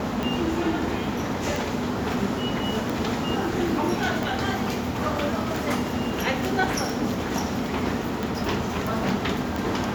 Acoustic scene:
subway station